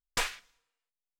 made in zynaddsubfx processed in audacity
clap, electro, house